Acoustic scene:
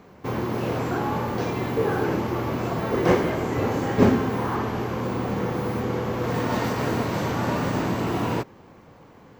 cafe